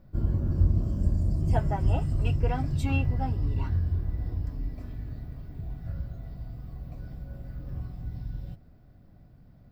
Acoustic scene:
car